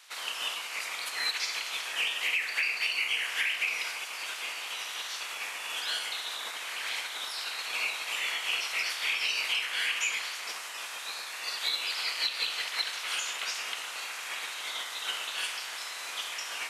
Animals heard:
Apapane, Hawaii Akepa, Hawaii Amakihi, Iiwi, Omao, Red-billed Leiothrix